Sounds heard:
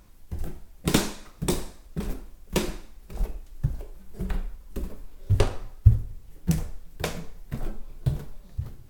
walk and footsteps